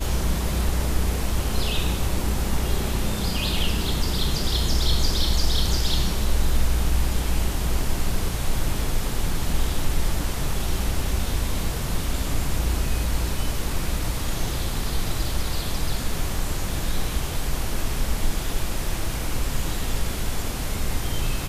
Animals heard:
Hermit Thrush, Ovenbird, Red-eyed Vireo